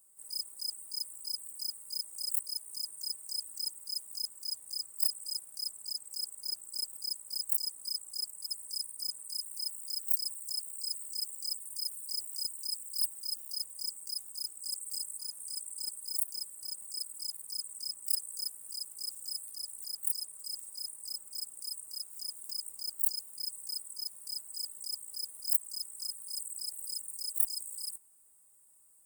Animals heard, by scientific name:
Pholidoptera femorata